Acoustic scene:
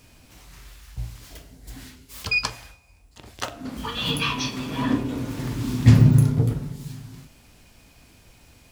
elevator